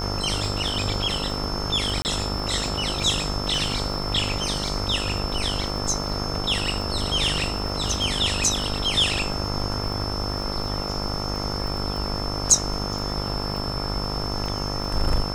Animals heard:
Boat-billed Flycatcher